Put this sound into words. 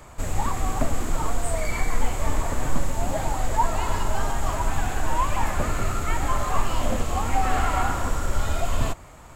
Recorded across the pond from a summer day-camp.